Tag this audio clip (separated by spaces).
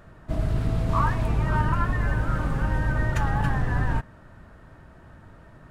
geo-ip islam-prayer istanbul uskudar turkey ezan boat